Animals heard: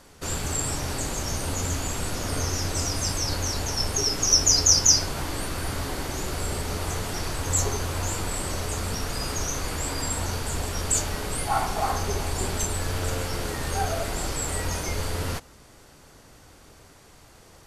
Slate-throated Redstart, unidentified bird